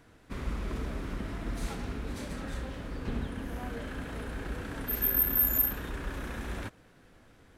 Traffic nearby
Traffic and city noises recorded with Zoom h4 in front of the road and without moving.
Cars, City, Film, Highway, Public, Road, Street, Traffic